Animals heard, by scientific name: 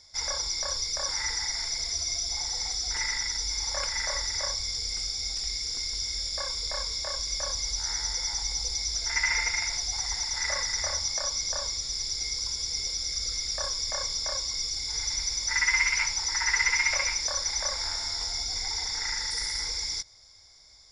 Boana albopunctata, Boana lundii